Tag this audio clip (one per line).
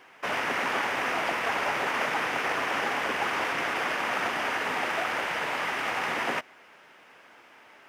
rushing
processed